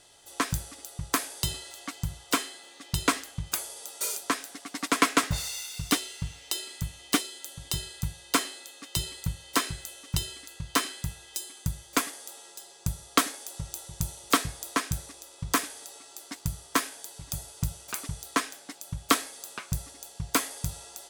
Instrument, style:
drum kit, funk